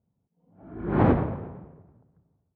simple whoosh 002
transition, Whoosh